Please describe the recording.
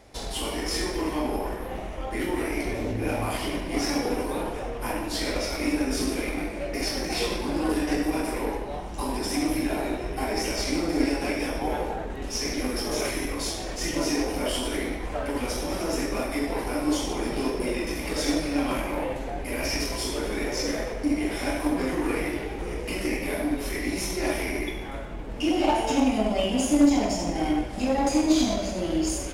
MachuPichu Station
The train station in Machu Picchu with an announcement and a traditional performer playing.
-Sputnik
Machu, Picchu, Performer, Train, Station, Announcement